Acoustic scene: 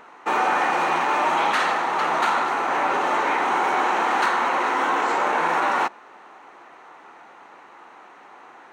cafe